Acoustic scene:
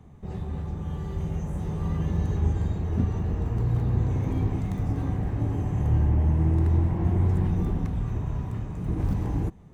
bus